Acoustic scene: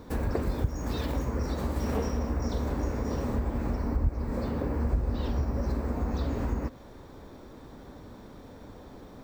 residential area